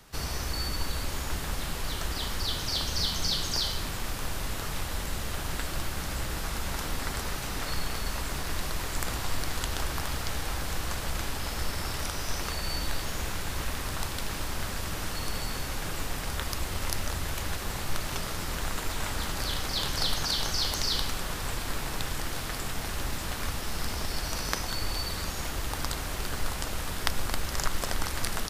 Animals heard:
Black-throated Green Warbler, Ovenbird